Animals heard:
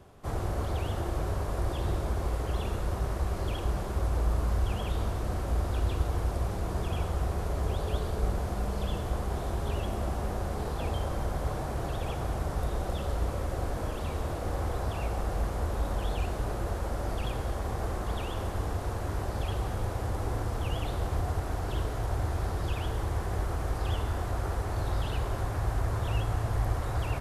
Red-eyed Vireo